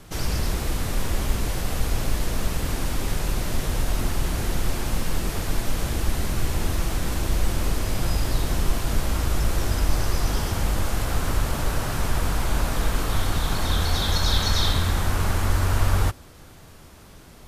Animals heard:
Black-throated Green Warbler, Nashville Warbler, Ovenbird